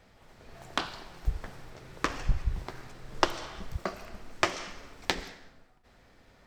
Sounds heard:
walk and footsteps